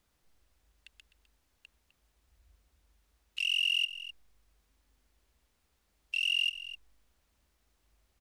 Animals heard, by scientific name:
Oecanthus pellucens